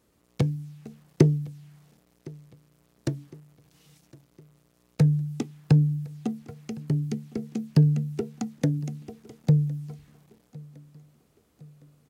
This is just me banging on my bongos. It's really just sampler food.